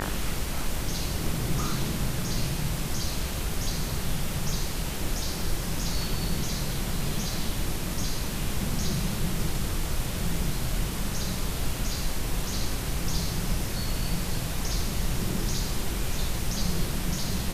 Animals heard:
Black-throated Green Warbler, Least Flycatcher